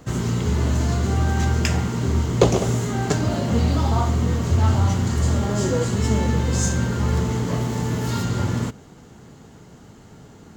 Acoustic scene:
cafe